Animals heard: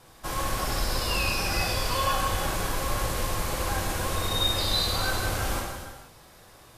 Canada Goose, Hermit Thrush, Orange-crowned Warbler